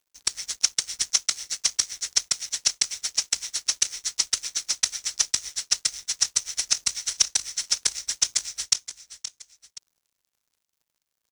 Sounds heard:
rattle (instrument), percussion, musical instrument, music